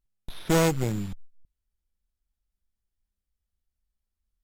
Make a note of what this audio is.
Seven - circuit bent from a child's teaching aid